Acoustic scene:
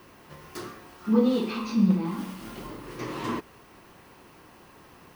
elevator